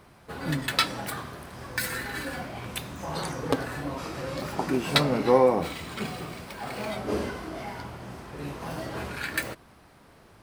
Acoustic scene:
crowded indoor